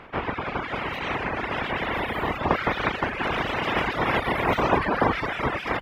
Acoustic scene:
street